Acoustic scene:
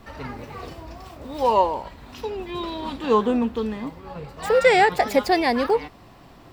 park